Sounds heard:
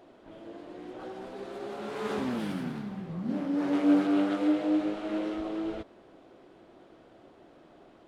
accelerating and revving and vroom, engine